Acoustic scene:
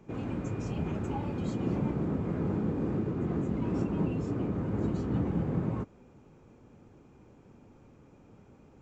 subway